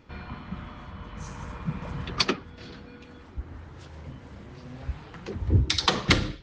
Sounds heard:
bell ringing, door open close